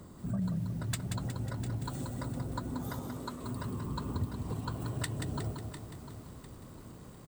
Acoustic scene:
car